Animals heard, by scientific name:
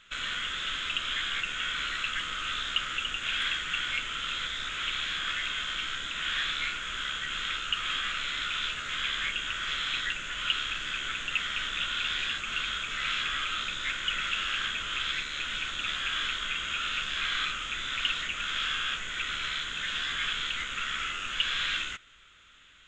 Dendropsophus nahdereri, Scinax perereca, Sphaenorhynchus surdus